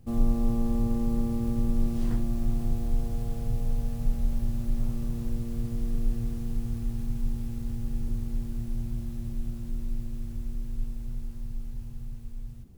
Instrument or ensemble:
grand piano